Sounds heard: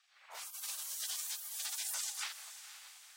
running water